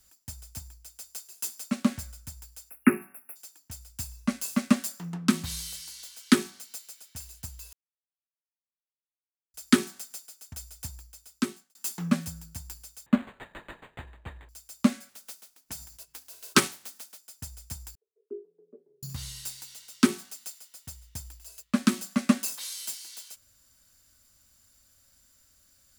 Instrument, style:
drum kit, rock